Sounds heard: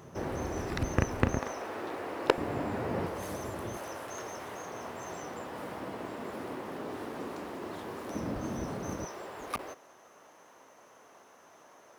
bird vocalization and bird call and bird song, bird, wild animals, animal